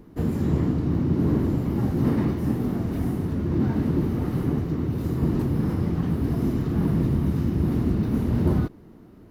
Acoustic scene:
subway